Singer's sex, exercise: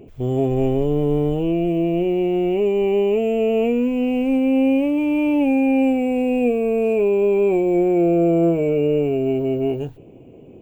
male, scales